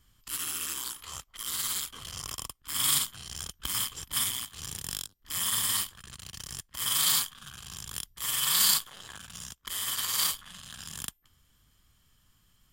Tin Toys: ladybug stressed
This is the recording of little ladybug wind-up tin toy.
A little tin toy being forcely discharged.
Loud metallic sounds.
metal, metallic, spring, tin, toy